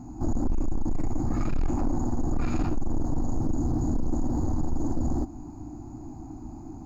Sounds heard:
frog, wild animals, animal